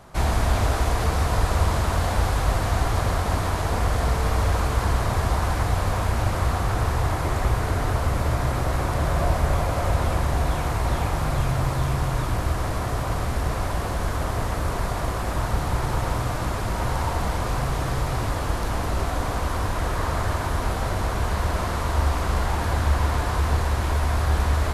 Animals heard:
Northern Cardinal